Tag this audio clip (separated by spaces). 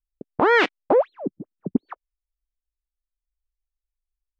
Beam FX Processed Laser Dance Sample Trance Psytrance